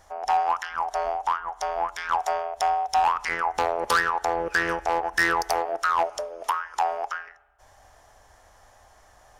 Jew's Harp 2
Playing the jew's harp.
Recorded with an Alctron T 51 ST.
{"fr":"Guimbarde 2","desc":"Une guimbarde.","tags":"guimbarde musique instrument"}